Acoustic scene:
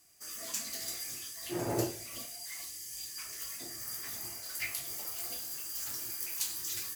restroom